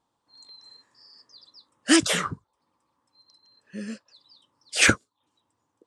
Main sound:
sneeze